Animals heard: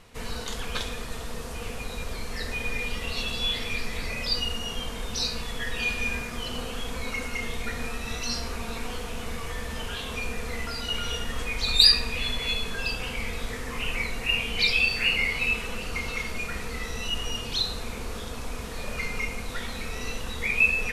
Hawaii Amakihi, Iiwi, Red-billed Leiothrix